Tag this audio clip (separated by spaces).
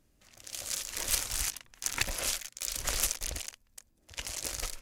amazon bubble-mailer envelope foley handle open opening opening-package packaging perforation plastic product rip ripple rustle shake shipment shipping-material squish tap tape tearing ziplock